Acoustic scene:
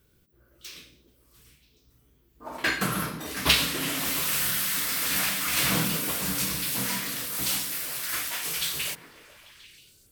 restroom